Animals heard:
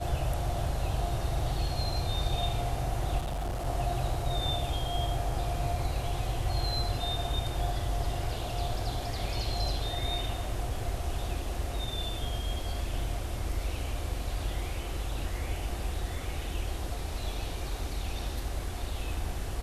Black-capped Chickadee, Northern Cardinal, Ovenbird, Red-eyed Vireo